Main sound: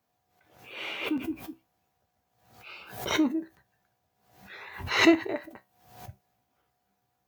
laughter